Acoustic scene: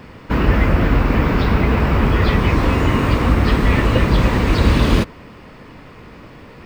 street